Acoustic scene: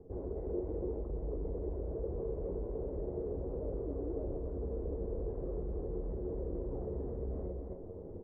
park